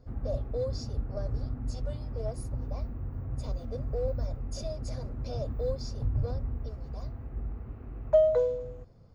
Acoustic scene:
car